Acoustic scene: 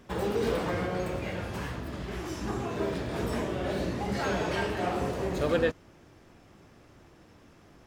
restaurant